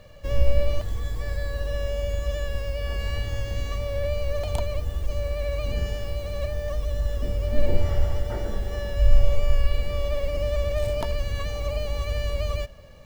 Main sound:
mosquito